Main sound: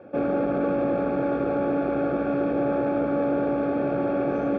fan